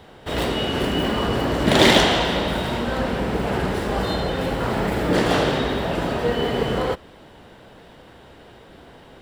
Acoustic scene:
subway station